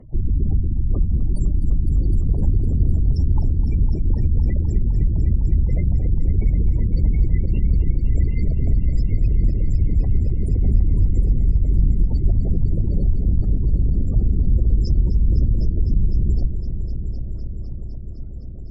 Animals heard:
Rufous-collared Sparrow, Yellow-backed Oriole